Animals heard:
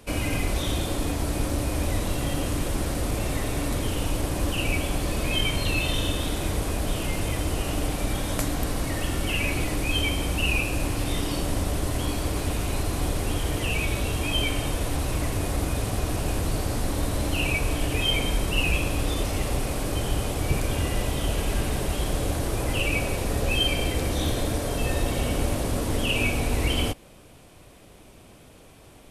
American Robin, Wood Thrush